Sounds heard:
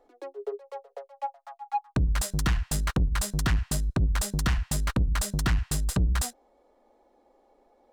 bass drum, drum, percussion, musical instrument, music